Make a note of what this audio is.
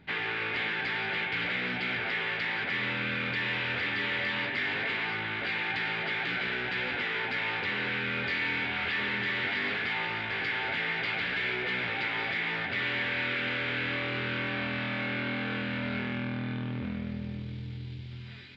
Figured I'd finally give back to this great site. Here's a thrashy guitar riff I just improvised and recorded. I have no use for it, as it isn't my style and I was just messing around. enjoy.
guitar, guitar-riff, heavy, metal, punk, rhythm, rock, strumming, thrash